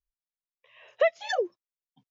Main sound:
sneeze